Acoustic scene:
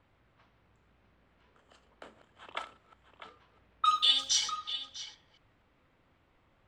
elevator